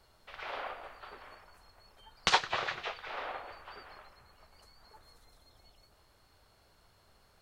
7 total gunshots from a distance with long echo trail. This was my neighbor shooting at his pond so there are ambient noises of bugs and birds in the background but the shots are nice and clear if you need them.